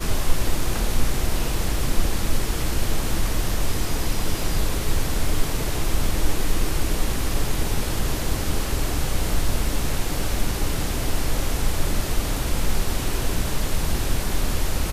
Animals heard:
Yellow-rumped Warbler